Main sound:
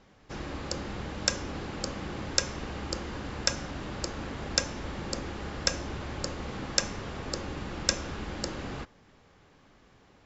valve